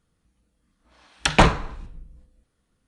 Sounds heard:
slam, wood, door, domestic sounds and home sounds